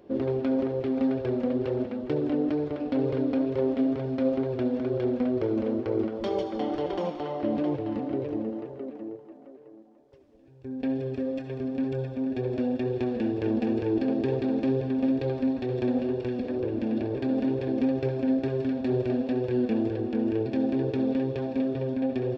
Post-punk guitar sound. Made with GuitarRig.